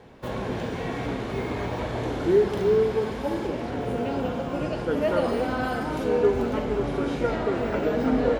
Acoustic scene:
crowded indoor